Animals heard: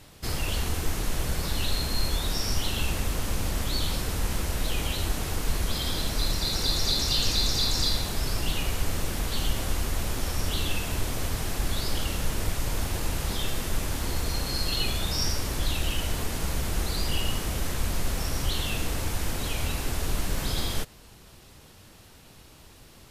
Black-throated Green Warbler, Ovenbird, Red-eyed Vireo